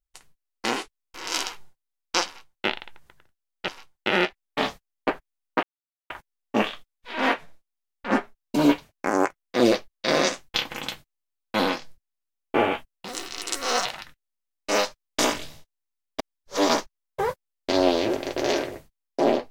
High quality studio Fart sample. From the Ultimate Fart Series. Check out the comination samples.